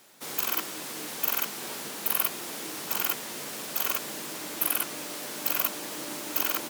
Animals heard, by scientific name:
Pachytrachis gracilis